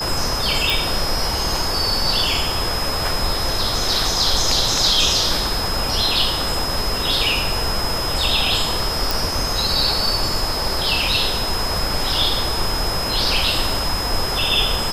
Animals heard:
Black-throated Green Warbler, Ovenbird, Red-eyed Vireo